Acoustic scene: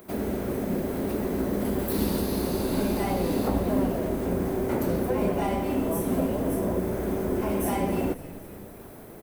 subway